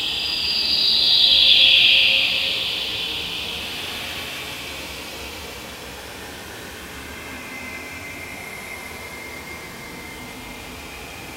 birdsong in moss valley
The sound of birds including the song thrush and blackbird in Moss Valley near Sheffield.
ambiance, ambience, ambient, atmosphere, bird, birds, bird-song, birdsong, blackbird, field-recording, forest, jordanthorpe, moss-valley, nature, sheffield, song-thrush, songthrush, south-yorkshire, spring, thrush, walk, yorkshire